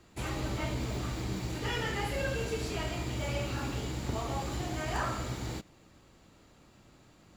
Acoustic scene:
cafe